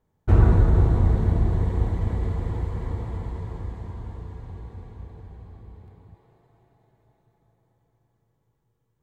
Cinematic Jump Scare Stinger
scary, sinister, suspense, terror, terrifying, drama, stinger, dramatic, creepy, scare, jump, horror